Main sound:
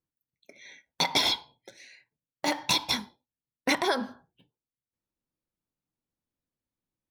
throat clearing